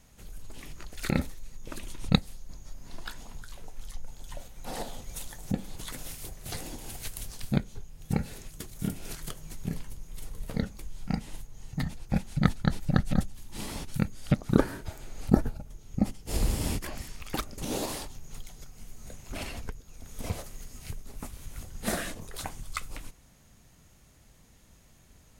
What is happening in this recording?
Stereo Recording of Pig Breathing Close-up with Zoom H4N's own In-Built Microphone.